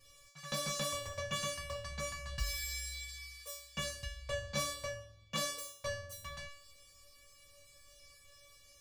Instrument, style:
drum kit, rock